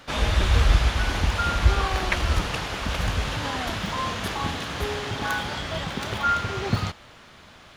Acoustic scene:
park